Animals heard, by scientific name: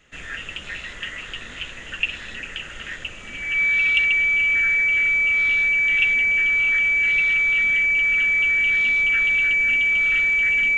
Boana bischoffi, Scinax perereca, Sphaenorhynchus surdus